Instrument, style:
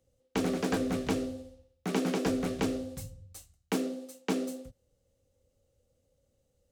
drum kit, funk